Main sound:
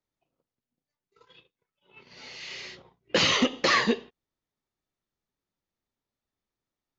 cough